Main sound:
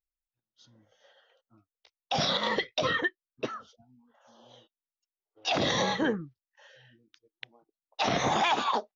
cough